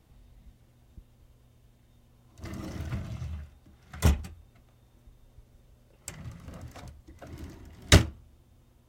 opening and closing of an office desk
desk, inside, office